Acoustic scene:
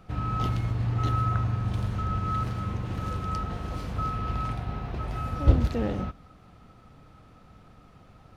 residential area